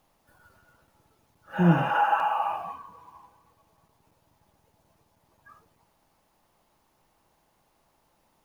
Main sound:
sigh